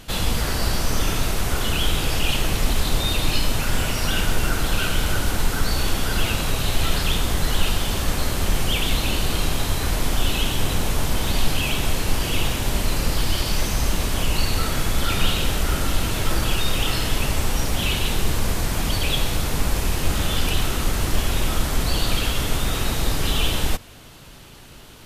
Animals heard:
American Crow, Black-throated Blue Warbler, Eastern Wood pewee, Red-eyed Vireo, Song Sparrow